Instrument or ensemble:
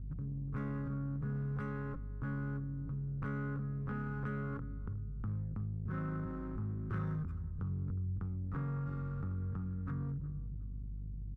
acoustic guitar